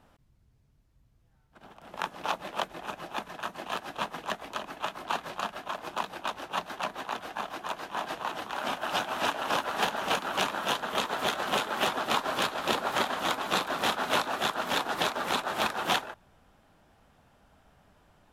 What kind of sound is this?
Cereal Shake
Me shaking a box of cereal. Recorded on my iPhone8.
field-recording, ambiance